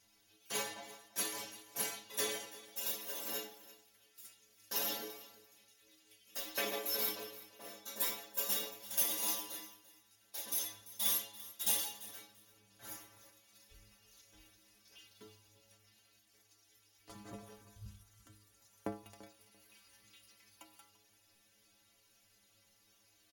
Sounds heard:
cutlery dishes, footsteps, light switch